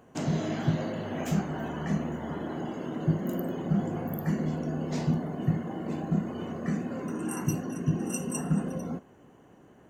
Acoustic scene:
cafe